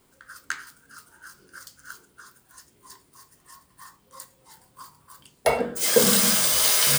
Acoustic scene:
restroom